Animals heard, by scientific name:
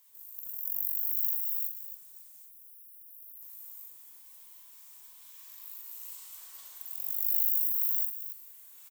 Saga hellenica